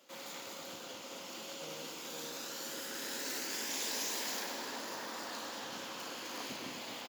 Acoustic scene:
residential area